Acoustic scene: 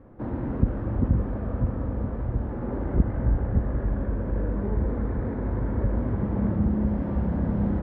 street